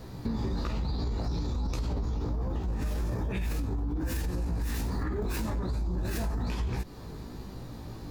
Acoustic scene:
park